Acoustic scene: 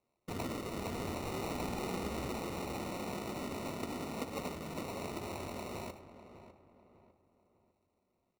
residential area